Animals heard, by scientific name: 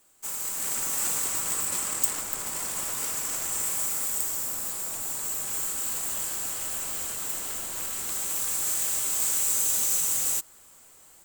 Leptophyes punctatissima